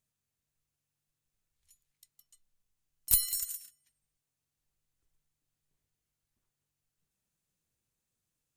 metal rods drop
metal rods being dropped
drop, rods, sticks, fall, metal